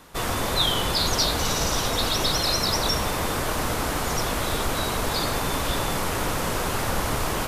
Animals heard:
Dusky Flycatcher, Fox Sparrow, MacGillivray's Warbler, Mountain Chickadee